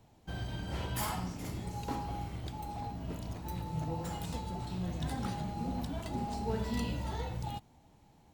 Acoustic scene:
restaurant